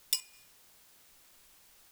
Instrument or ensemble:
triangles